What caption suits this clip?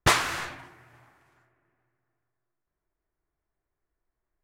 This is a gunshot from a series of 4 created using only household objects and myself.